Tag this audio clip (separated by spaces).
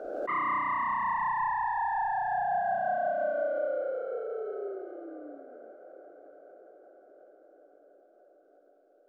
fm pulses effect space electronic synth